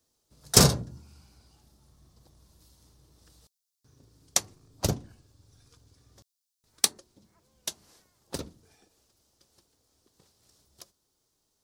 truck pickup door open close real nice slam
pickup, open, truck, slam, close, door